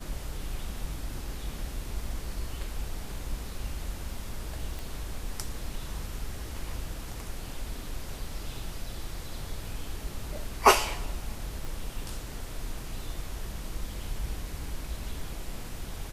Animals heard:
Ovenbird, Red-eyed Vireo